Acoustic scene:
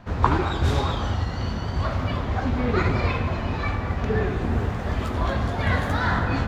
residential area